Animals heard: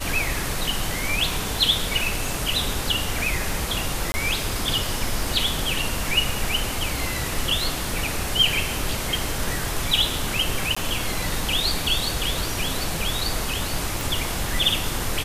Black-headed Grosbeak